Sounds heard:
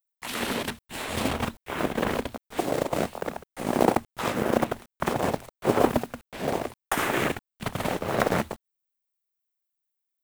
walk and footsteps